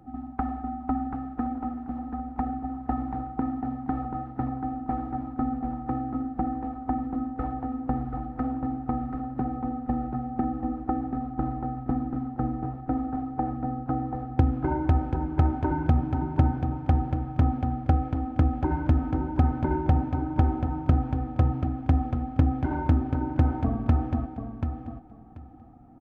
Interscope (stealth music)
Background music for suspenseful and stealth scenes, 120.00 bpm, 1 bar 1/4, Made in Ableton live
STIX